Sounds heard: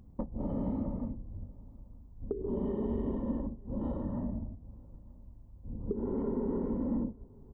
breathing, respiratory sounds